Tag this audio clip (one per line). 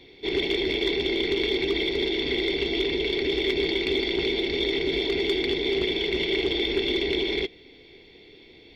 pulley
Bad
stethoscope
sound